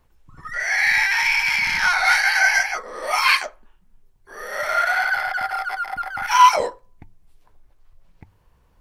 Another variation on the pterodactyl sound
alien, dinosaur, raptor